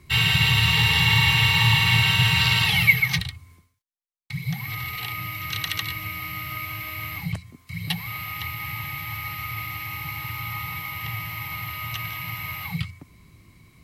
motor servo 3d printer 3d cutter industrial robot machine mechanical robotic factory
Recording of various movements with contact mic on the cutting head.